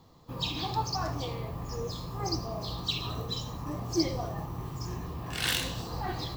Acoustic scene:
residential area